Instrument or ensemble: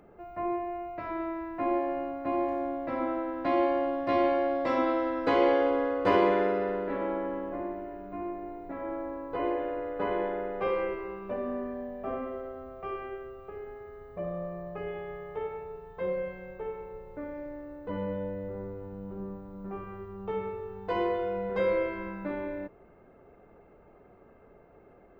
solo piano